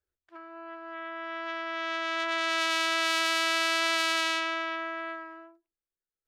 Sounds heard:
trumpet, brass instrument, musical instrument, music